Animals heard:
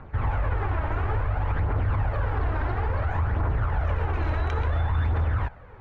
Black-capped Chickadee, Northern Cardinal